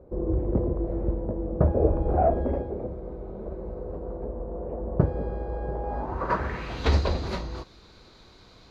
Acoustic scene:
bus